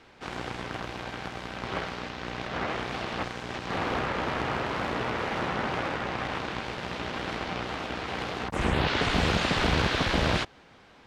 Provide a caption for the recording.
Radio Noise 10
Some various interference and things I received with a shortwave radio.
Noise, Radio-Static, Interference, Radio, Static